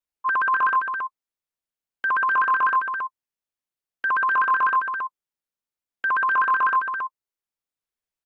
Alarm Clock
Small little sound if someone needs to emulate clock/phone. :) Enjoy!
ringing, cellphone, phone, alarm-clock